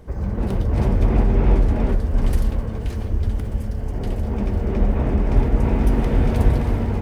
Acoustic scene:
bus